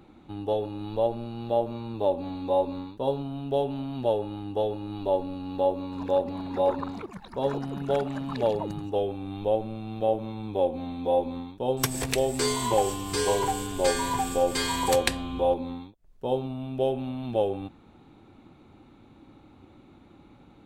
Sick beat!
A sick beat.